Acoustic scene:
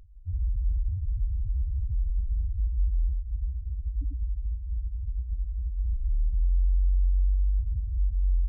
car